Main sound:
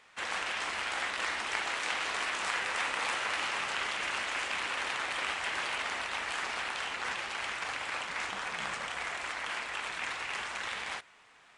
clapping